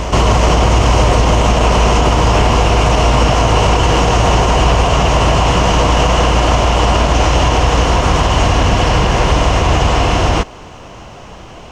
RailStation SmallDieselLocomotiveGoAway--
recording of small maneuver diesel locomotive go away from rec position